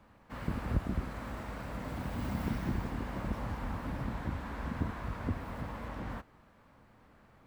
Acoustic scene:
street